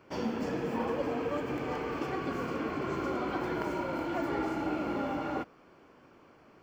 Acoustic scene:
subway station